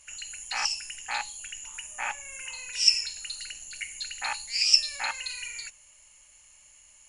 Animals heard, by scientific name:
Dendropsophus minutus, Dendropsophus nanus, Leptodactylus podicipinus, Physalaemus albonotatus, Pithecopus azureus, Scinax fuscovarius